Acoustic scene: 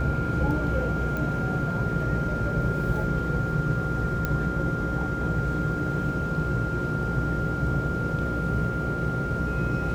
subway